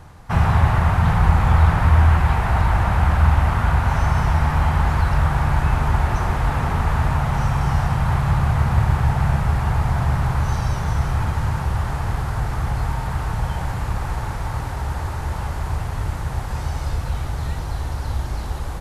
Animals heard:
Gray Catbird